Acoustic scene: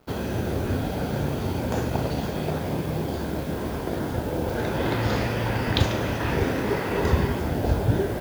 residential area